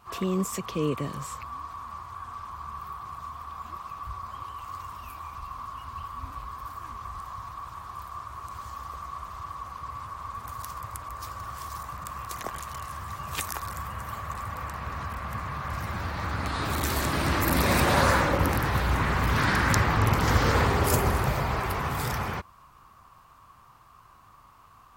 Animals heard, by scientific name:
Magicicada tredecim